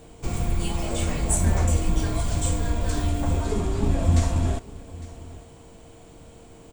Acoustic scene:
subway